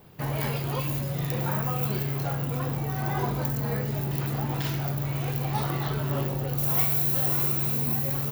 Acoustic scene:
restaurant